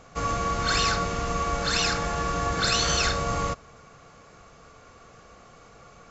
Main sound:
slide rail